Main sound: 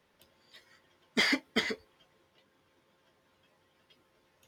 cough